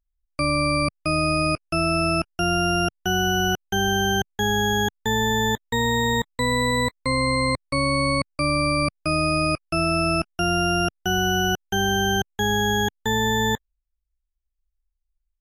PitchParadox C SineWave Notes Ascending
This is an example of the 'pitch paradox' as notes in a chromatic C scale, listen to the rising pitch, and it seems to keep rising forever, which is impossible, hence the paradox :)
autitory-illusion, pitch, pitch-paradox, rising, shepard-scale, shepard-tone, up